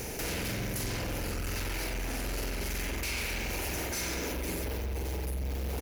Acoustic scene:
elevator